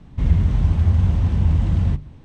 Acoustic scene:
car